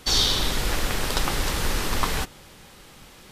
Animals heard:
Ovenbird